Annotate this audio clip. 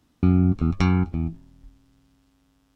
Two tone on a bass and a third ghosted.